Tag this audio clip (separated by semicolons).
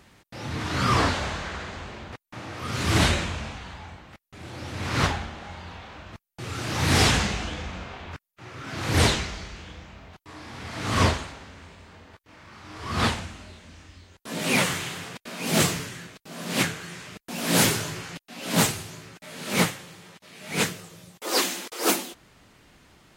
whoosh; surround; swoosh; front-to-back; flyby; swooshes; PLII; whooshes; back-to-front